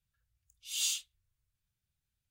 sch silence
an classic quiet sound to other person
quiet, roomtone, silence